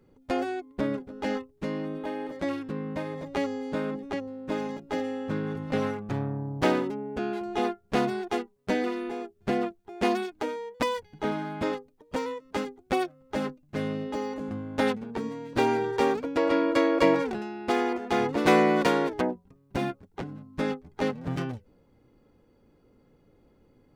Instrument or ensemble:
acoustic guitar